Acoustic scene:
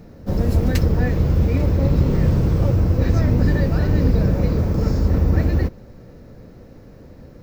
car